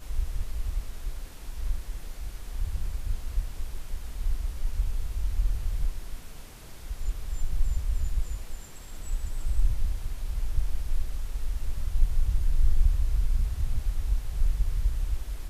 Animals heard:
Golden-crowned Kinglet